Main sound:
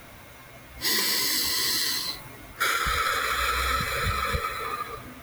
sigh